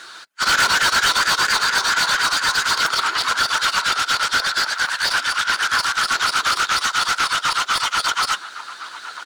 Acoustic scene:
restroom